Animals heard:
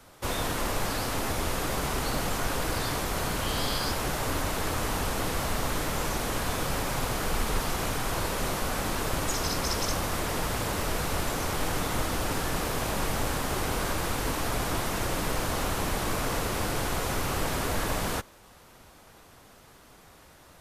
Mountain Chickadee, Warbling Vireo